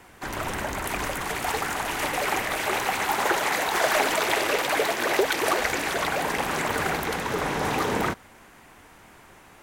water reflow among rocks, rumble of ocean waves at some distance. Recorded at San Pedrito Beach (Todos Santos, Baja California S, Mexico). Soundman OKM mics, Olympus Ls10 recorder